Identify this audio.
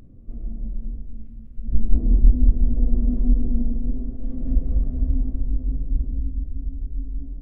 Waterdale Bridge Contact Mic
Traffic on Walterdale Bridge in Edmonton recorded with contact mic in July 2010. Soft undulating hum.
Darren Copeland